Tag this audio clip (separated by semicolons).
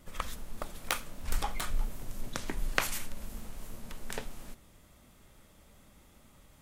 hiss; deodorant; steam; aerosol; perfume; air-freshener